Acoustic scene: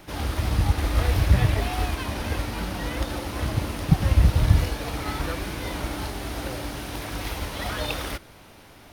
park